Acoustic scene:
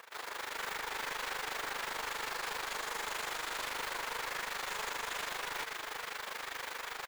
street